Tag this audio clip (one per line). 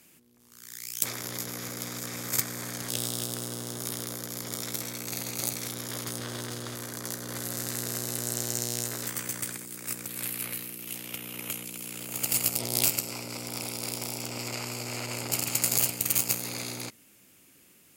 sizzling
zap
electricity
electric
shock
high-voltage
spark
electrical
water
sparks